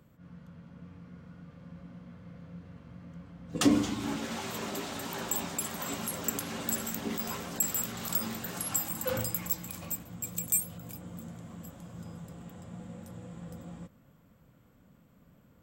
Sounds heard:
keychain, toilet flushing